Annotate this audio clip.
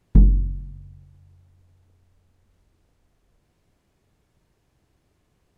Nagra ARES BB+ & 2 Schoeps CMC 5U 2011.
bass drum hit on the hand
drum, hand, bass